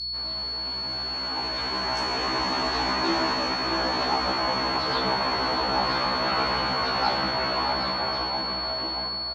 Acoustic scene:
park